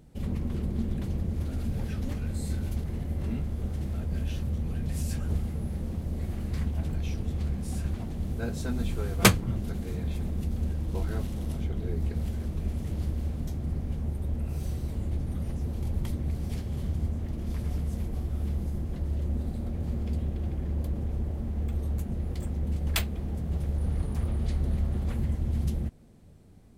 train ride in germany
ICE ride from göttingen to berlin
fahrt, field-recording, ICE, zug